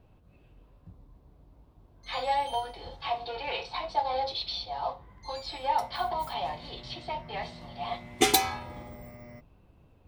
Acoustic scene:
kitchen